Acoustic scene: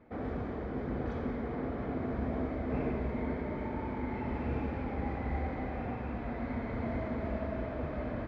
subway station